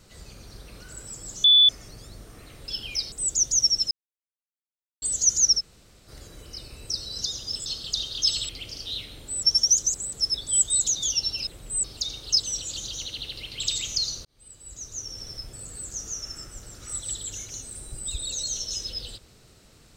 120405 spring afternoon in the forest
Spring afternoon in a forest north of Cologne. Different species of song birds.
Zoom H4n